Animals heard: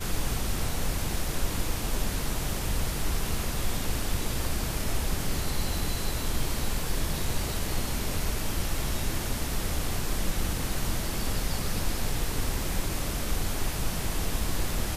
Winter Wren